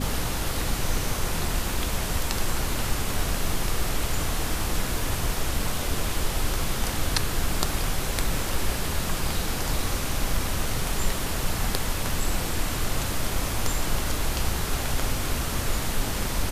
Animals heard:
Black-throated Blue Warbler